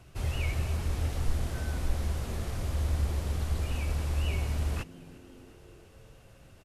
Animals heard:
American Robin, Blue Jay